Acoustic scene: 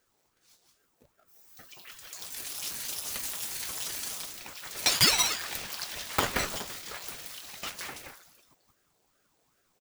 kitchen